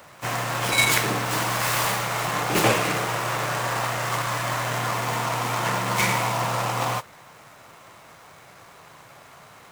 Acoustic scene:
elevator